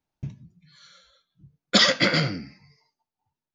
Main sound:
cough